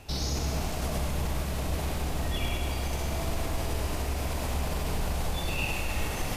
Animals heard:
Common Yellowthroat, Dark-eyed Junco, Wood Thrush